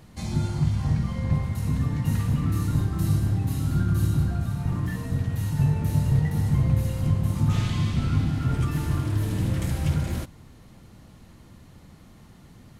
Noisy Xylophone, Snare and Cymbal Ambience
Xylophones, cymbals and snares practicing.
percussive, noisy, snare, music, cacophonous, band-practice, band, ambience